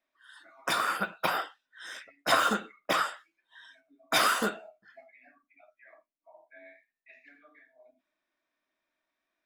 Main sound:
cough